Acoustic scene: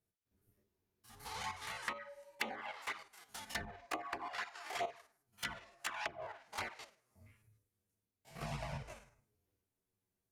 kitchen